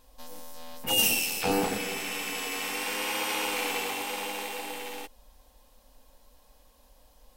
A painful visit to the virtual dentist complete with sound of the dentist's drill and some groaning. Part of my Hazardous Material sample pack - a dumping ground for the odd and often horrible.
drill, electronic, pain, processed, environmental-sounds-research, electro, dark, dentist, synth, noise